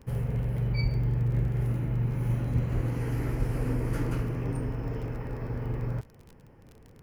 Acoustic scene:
elevator